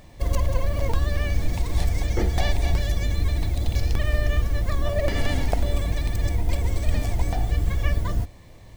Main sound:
mosquito